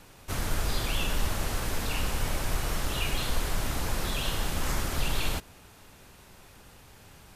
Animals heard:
Red-eyed Vireo